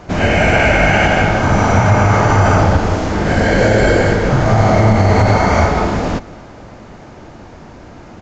Killer Breathing 1
Breath, Breathing, Horror